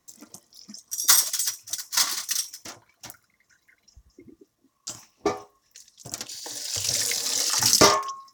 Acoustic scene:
kitchen